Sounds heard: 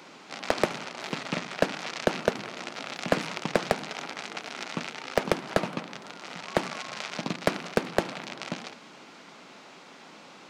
fireworks, explosion